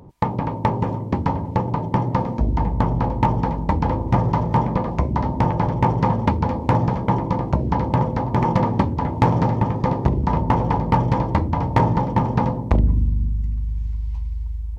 beat variations, three drums, own designs
drum, experimental, prototypes